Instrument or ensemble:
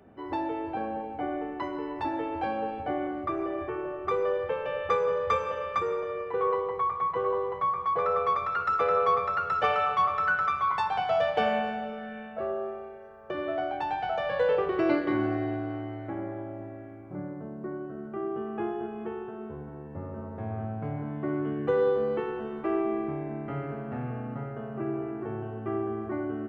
solo piano